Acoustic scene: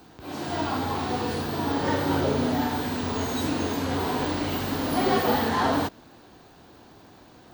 cafe